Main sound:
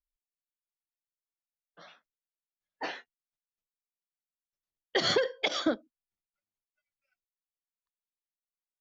cough